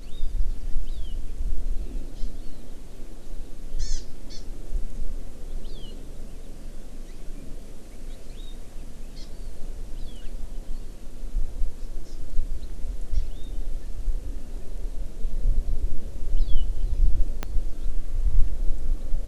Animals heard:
Hawaii Amakihi